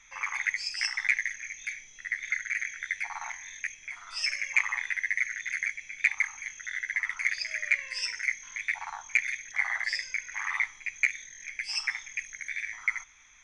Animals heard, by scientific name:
Dendropsophus minutus, Dendropsophus nanus, Phyllomedusa sauvagii, Physalaemus albonotatus, Pithecopus azureus